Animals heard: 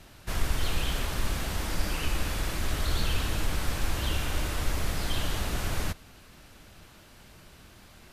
Red-eyed Vireo